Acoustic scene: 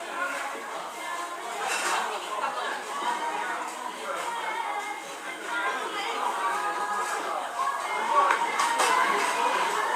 restaurant